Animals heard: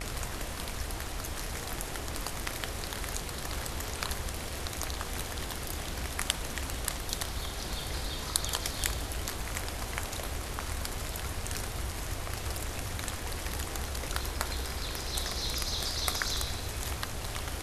Ovenbird